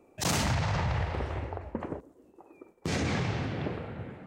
explosion long 01
Made with fireworks